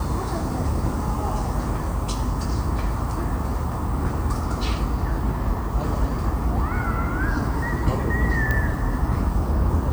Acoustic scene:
park